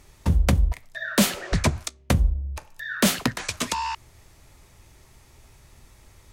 Hiphop/beats made with flstudio12/reaktor/omnisphere2